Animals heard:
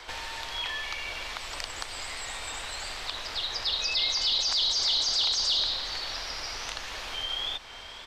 Black-and-white Warbler, Black-throated Blue Warbler, Eastern Wood pewee, Ovenbird, Wood Thrush